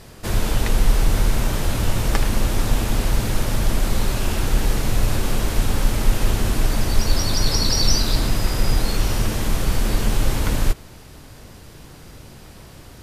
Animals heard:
Black-throated Green Warbler, Yellow-rumped Warbler